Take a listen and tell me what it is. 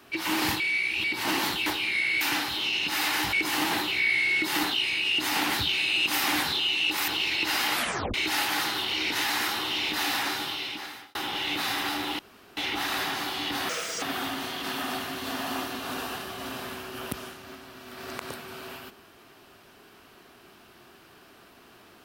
Liquid nitrogen being dispensed from a tank into a liquid nitrogen holder. I'm not sure why the tanks scream and breathe like that but they all seem to do it. The gas rushing is nitrogen that has evaporated, the sound gets lower as liquid goes through the hose.